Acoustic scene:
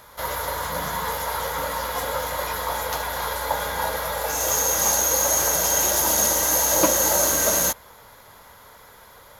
restroom